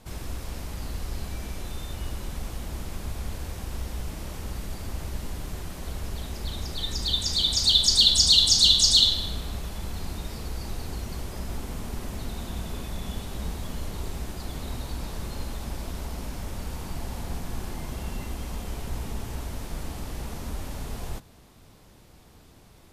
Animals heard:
Black-throated Blue Warbler, Black-throated Green Warbler, Hermit Thrush, Ovenbird, Winter Wren